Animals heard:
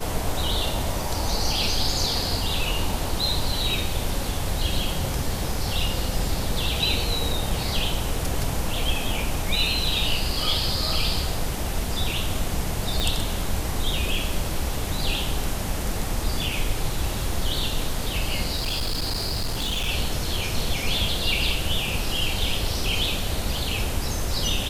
American Crow, Brown Creeper, Chestnut-sided Warbler, Eastern Wood pewee, Ovenbird, Pine Warbler, Red-eyed Vireo